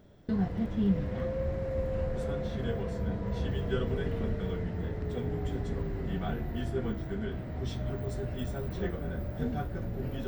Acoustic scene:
bus